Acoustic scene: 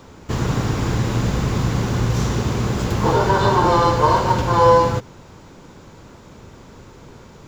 subway